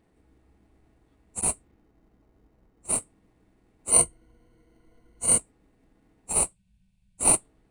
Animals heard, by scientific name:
Ephippiger ephippiger